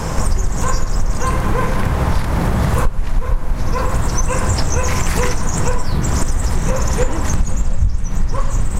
Gafarró 2 Adrián, Lídia i Shelly
En aquest enregistrament s'escolta un gafarró a sobre d'un arbre que estava al costat d'un estany. Això ha estat al parc de la Solidaritat al Prat de Llobregat.